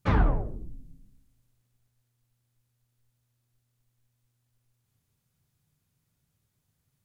tape slow4
Pieces to create a tape slowdown effect. Recommend combining them with each other and with a record scratch to get the flavor you want. Several varieties exist covering different start and stop pitches, as well as porta time. Porta time is a smooth change in frequency between two notes that sounds like a slide. These all go down in frequency.